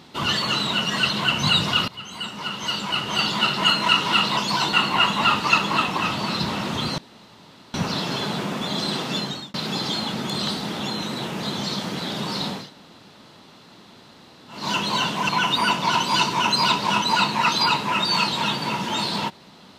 Morning Birds & seagulls
Recorded outside Hotel Valencia in La Jolla, California. There are birds and seagulls flying about, making various sounds.
ambiance, birds, bird, morning, birdsong, atmosphere, seagulls